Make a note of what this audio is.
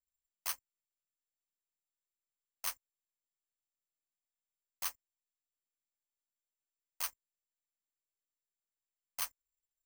Clap 2, 110 BPM
Clap, Trap, Hard